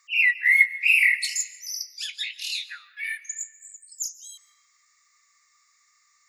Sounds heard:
bird, wild animals, animal